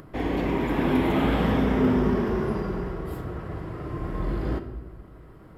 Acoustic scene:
street